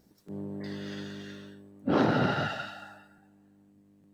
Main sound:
sigh